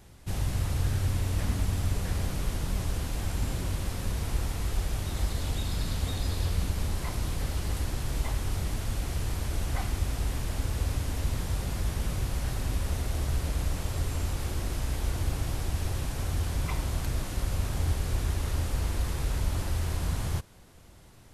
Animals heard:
Common Yellowthroat